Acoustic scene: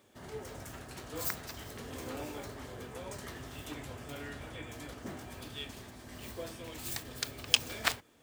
crowded indoor